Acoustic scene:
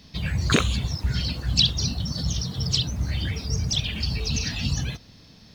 park